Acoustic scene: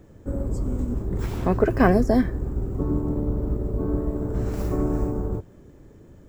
car